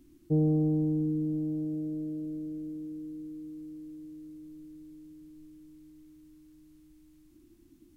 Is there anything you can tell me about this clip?
These are all sounds from an electric six string contrabass tuned in fourths from the low A on the piano up, with strings A D G C F Bb recorded using Cool Edit Pro. The lowest string plays the first eight notes, then there are five on each subsequent string until we get to the Bb string, which plays all the rest. I will probably do a set with vibrato and a growlier tone, and maybe a set using all notes on all strings. There is a picture of the bass used in the pack at